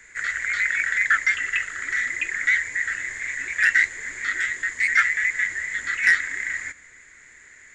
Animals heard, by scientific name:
Boana bischoffi, Leptodactylus latrans, Sphaenorhynchus surdus